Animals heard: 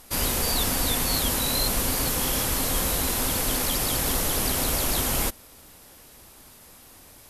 Eurasian Skylark